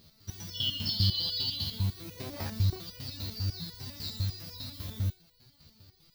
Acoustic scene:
park